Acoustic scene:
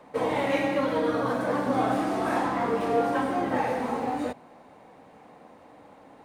crowded indoor